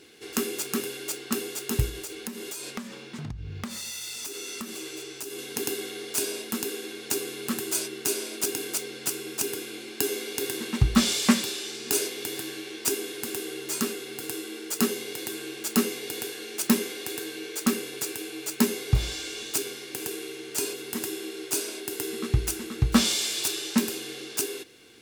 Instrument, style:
drum kit, jazz